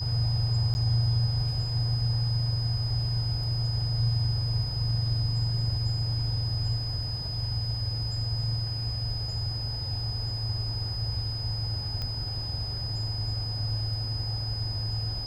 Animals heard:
Black-capped Chickadee